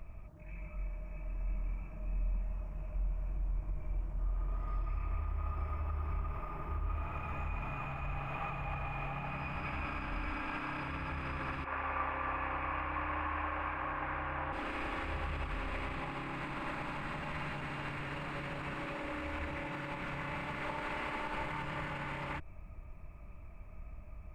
Horror ambiance created using Kontakt Player